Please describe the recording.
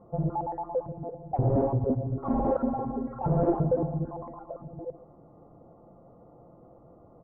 Water in the Cpu
industrial, loops, cpu, loop, fruity, robot, synthesizer, water, 64bpm